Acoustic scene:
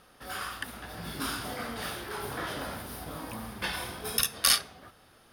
restaurant